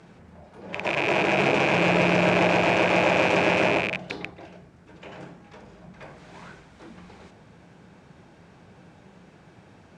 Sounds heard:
engine, mechanisms